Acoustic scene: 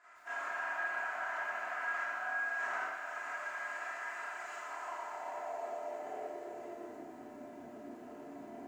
subway